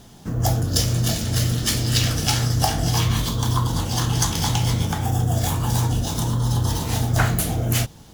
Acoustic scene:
restroom